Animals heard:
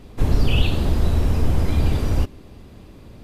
Red-eyed Vireo, Rose-breasted Grosbeak, Winter Wren